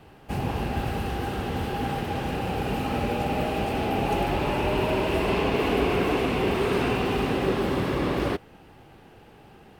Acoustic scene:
subway station